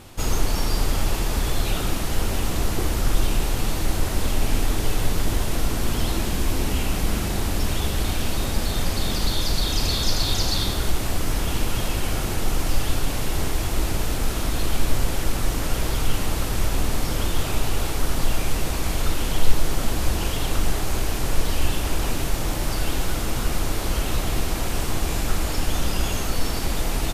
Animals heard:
Brown Creeper, Ovenbird, Red-eyed Vireo